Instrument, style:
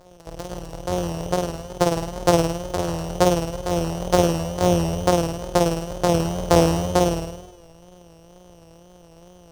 drum kit, punk